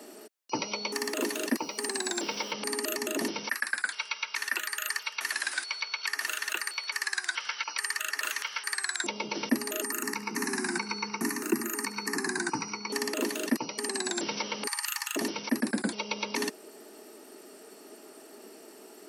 cd-dvd printer sound
Broken СD/DVD printer recordered at my office. Here is the sound of internal elements of device and retractable disc slot.
Recording until pause is original sound. After pause is the same sound processed with Gross Beat plugin in FL Studio 12.
Who said that music should be pleasant?
computer, electronic, machinery, office, print, printer, scanner